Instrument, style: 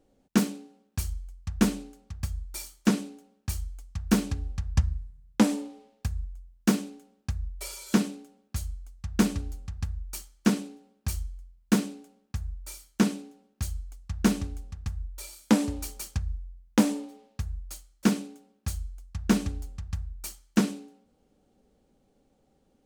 drum kit, funk